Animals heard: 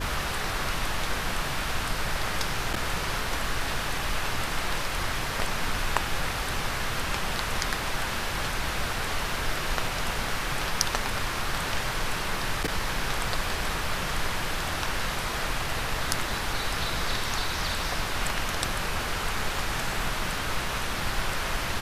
Blackburnian Warbler, Ovenbird